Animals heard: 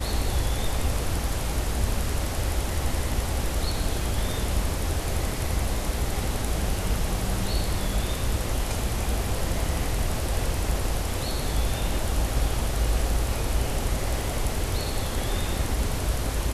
Eastern Wood-Pewee